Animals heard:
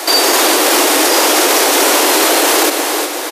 Black-throated Green Warbler, Blue-headed Vireo